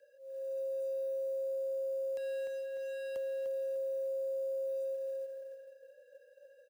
- Mono (frequency 555,amplitud 2)
- Amplification effect (11.5 dB)
- Phaser effect (from 2" to 3")
- Fade in effect (from 0" to 0.5")
- Fade out effect (from 4.5" to 5")